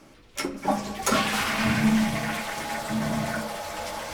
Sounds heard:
toilet flush, water, domestic sounds and home sounds